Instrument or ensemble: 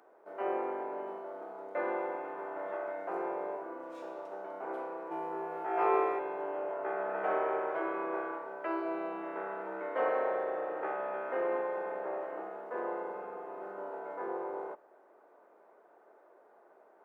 solo piano